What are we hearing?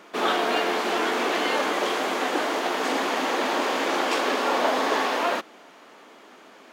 Church bell ringing sadly every 10 seconds on November 2nd ("All Souls Day", or Day of the Dead). Recorded with an ATR55 hypercardiod mic pointig directly to the bell, although lively traffic noise can be clearly heard in background (which is a double irony on the date, and the mic's features) / campana de iglesia tocando tristemente el 2 de Noviembre. Aunque esta grabado con un hipercardioide ATR55 apuntado directamente a la campana, se escucha claramente ruido de trafico al fondo...